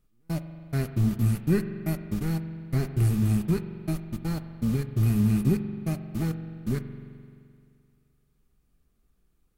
Beatboxing recorded with a cheap webmic in Ableton Live and edited with Audacity.
The webmic was so noisy and was picking up he sounds from the laptop fan that I decided to use a noise gate.
This is a throat bass loop. The gate adds a bit of a strrange envelope to the sounds, and some noise still comes through. Also, I am not sure this loop has the tightest tempo.
Defenitely not the best sample in the pack, but still decided to upload it, in case it is of use for someone.